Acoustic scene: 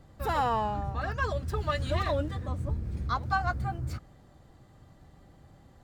car